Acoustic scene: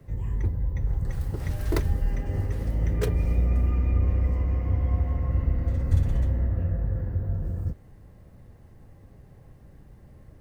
car